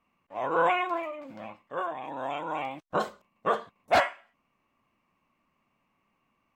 Husky dog barking and "talking"
set of my 1yo husky growling, barking sounds. Use wherever u want
Wolf, husky, dog, malamute, growl, bark, set